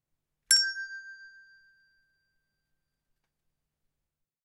A single hand bell strike of the note G. Browse through the pack for other notes.
An example of how you might credit is by putting this in the description/credits:
The sound was recorded using a "H1 Zoom V2 recorder" on 15th March 2016.